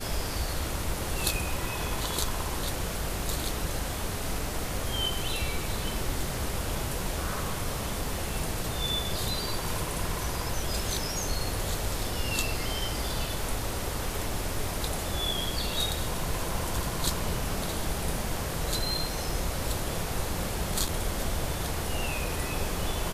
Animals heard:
Common Raven, Hermit Thrush, Hermit Warbler, Orange-crowned Warbler